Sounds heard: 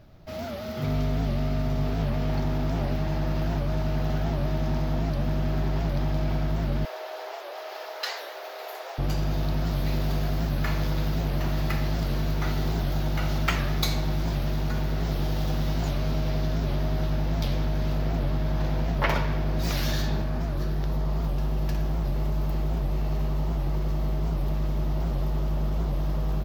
cutlery dishes, microwave